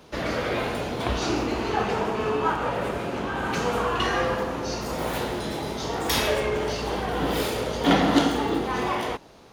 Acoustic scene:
restaurant